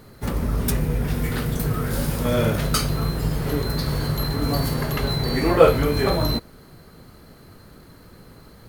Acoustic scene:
restaurant